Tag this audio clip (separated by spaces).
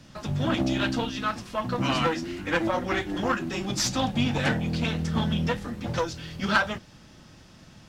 angry argument deadman erny human lofi voice